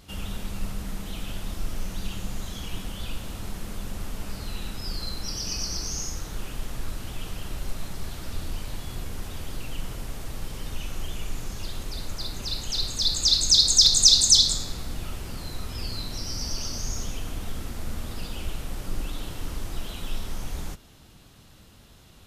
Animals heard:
American Crow, Black-throated Blue Warbler, Northern Parula, Ovenbird, Red-eyed Vireo